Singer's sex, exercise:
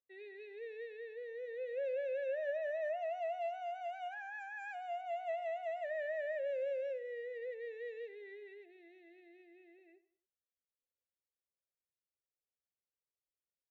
female, scales